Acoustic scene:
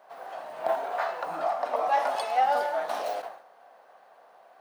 restaurant